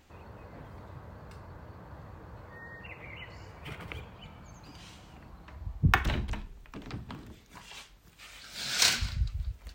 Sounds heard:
footsteps, window open close